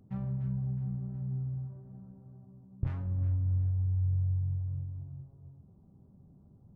BOC to Work 6
85BPM, Bass, DnB, Drum, loop, Synth